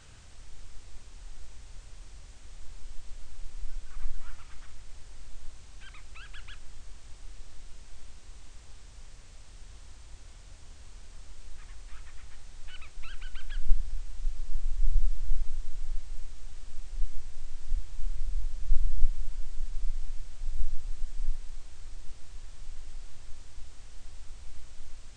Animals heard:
Band-rumped Storm-Petrel